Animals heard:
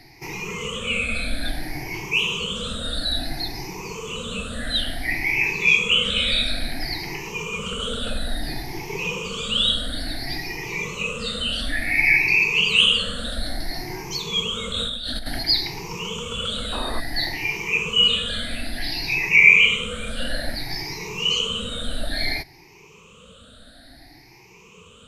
Hawaii Amakihi, Iiwi, Red-billed Leiothrix